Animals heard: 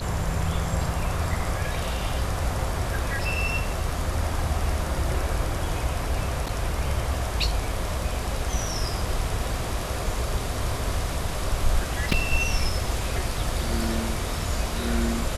Common Yellowthroat, Red-winged Blackbird, Song Sparrow